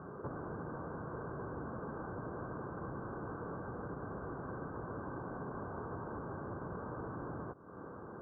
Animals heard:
Red-eyed Vireo